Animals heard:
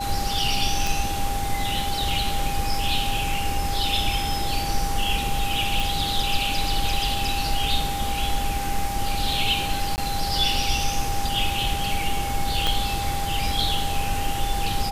Black-throated Blue Warbler, Black-throated Green Warbler, Eastern Wood pewee, Hermit Thrush, Ovenbird, Red-eyed Vireo